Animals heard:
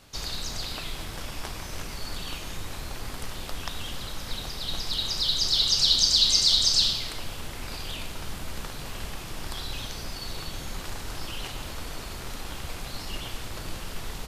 Black-throated Green Warbler, Eastern Wood pewee, Ovenbird, Red-eyed Vireo